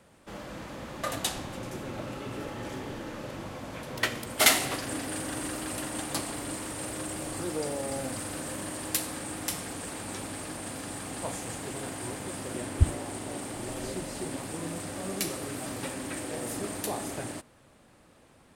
film projector 02
cinecitt, film